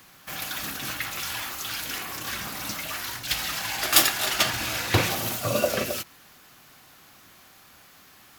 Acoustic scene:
kitchen